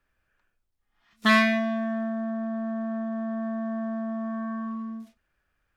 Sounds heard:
wind instrument and woodwind instrument, musical instrument, music